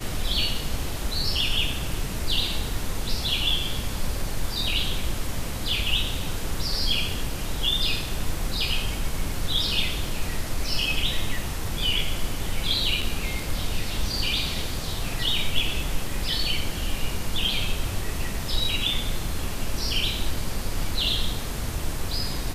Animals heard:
American Robin, Ovenbird, Red-eyed Vireo